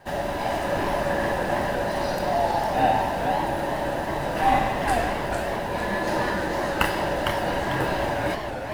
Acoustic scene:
subway station